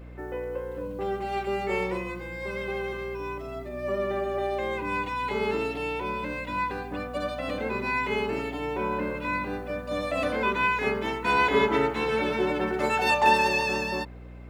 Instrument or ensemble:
accompanied violin